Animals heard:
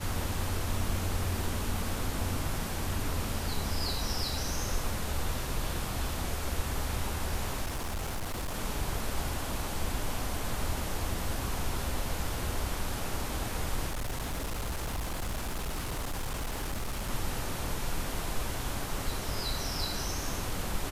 Black-throated Blue Warbler